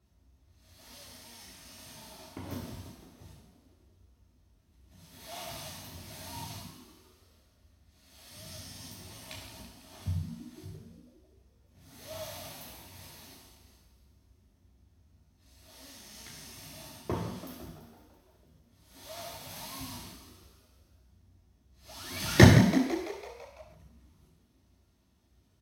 Miscjdr Car Seatbelt Pull out and recoil
Honda Fit Seatbelt Movement
Seatbelt, Safety, Buckle, Automobile